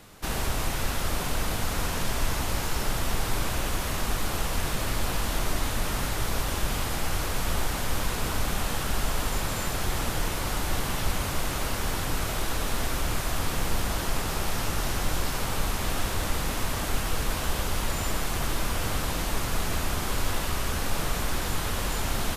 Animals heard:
Golden-crowned Kinglet